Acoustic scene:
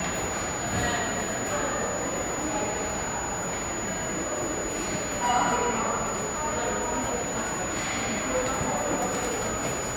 subway station